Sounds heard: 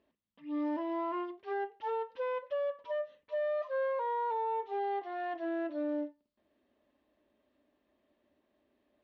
wind instrument and woodwind instrument, musical instrument, music